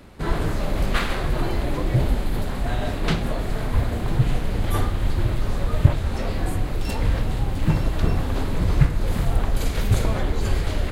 Sloane Square - Peter Jones Dept store